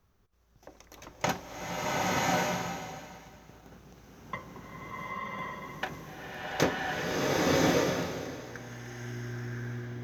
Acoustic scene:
kitchen